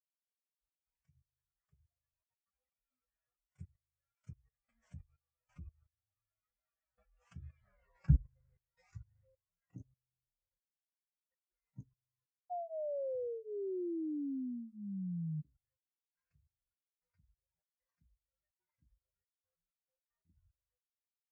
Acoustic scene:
kitchen